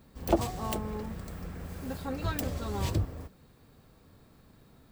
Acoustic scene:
car